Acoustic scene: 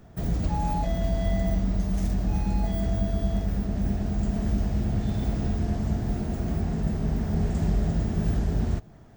bus